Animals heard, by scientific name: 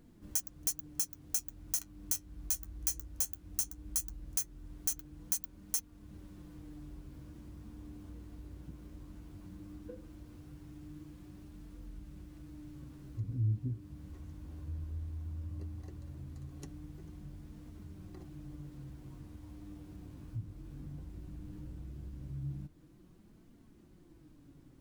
Isophya camptoxypha